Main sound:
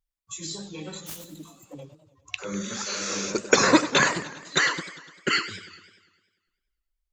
cough